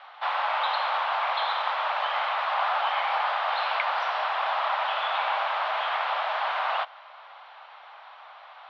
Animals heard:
Gray Catbird